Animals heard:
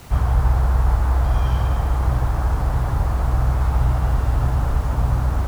Blue Jay